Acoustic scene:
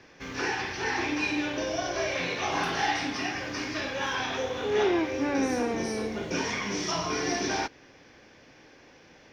restaurant